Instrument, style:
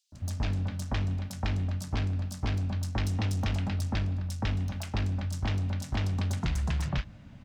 drum kit, jazz